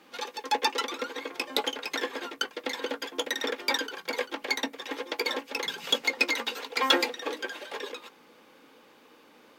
random noises made with a violin, Sennheiser MKH60 + MKH30, Shure FP24 preamp, Sony M-10 recorder. Decoded to mid-side stereo with free Voxengo VST plugin.
bowed, fiddle, noise, percussion, strings, violin